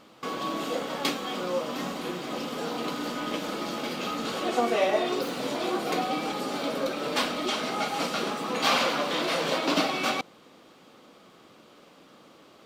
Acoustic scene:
cafe